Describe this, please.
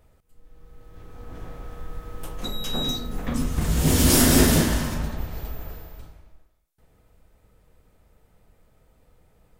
An elevator opening its doors. Recorded with Zoom H4 and edited with Audacity.
field-recording, machine